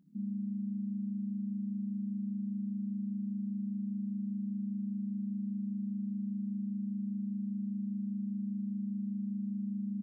base+0o--3-chord--03--CDG--100-70-12
test signal chord pythagorean ratio
test, signal, pythagorean, ratio, chord